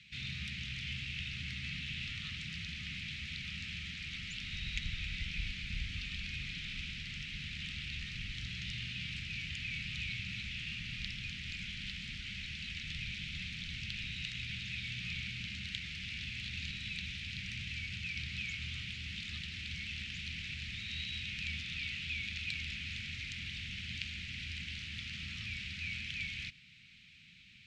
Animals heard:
Canada Goose, Red-winged Blackbird, Tufted Titmouse